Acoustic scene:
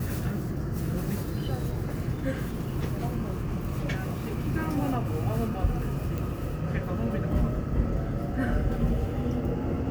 subway